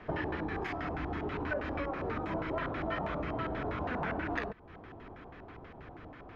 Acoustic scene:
crowded indoor